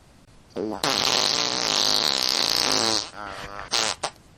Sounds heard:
fart